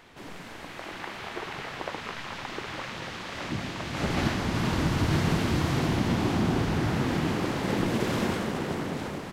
Waves On Pebble Beach
A stereo field-recording of waves breaking on a pebble beach. Zoom H2 rear on-board mics, handheld close to the water's edge and pointing down towards the breaking waves and foamy backwash. No birds or vessels. Recorded on a cold and foggy day.
pebbles, sea, stereo, waves